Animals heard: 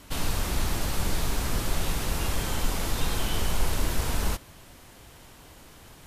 Blue Jay